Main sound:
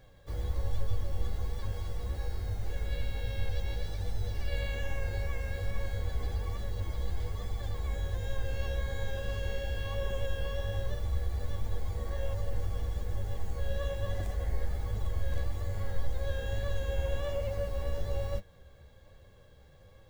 mosquito